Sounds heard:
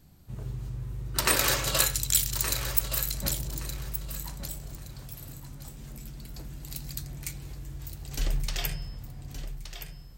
door open close, footsteps, keychain